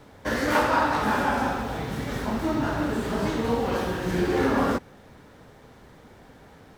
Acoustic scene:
cafe